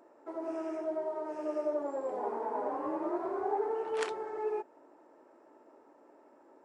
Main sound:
siren